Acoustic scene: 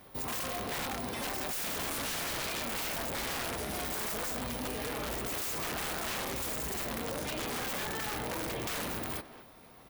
cafe